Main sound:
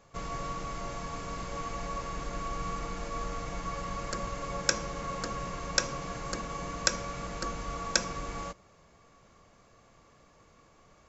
valve